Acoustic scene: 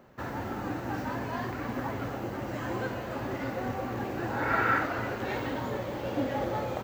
park